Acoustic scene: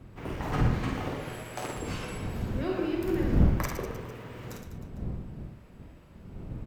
subway station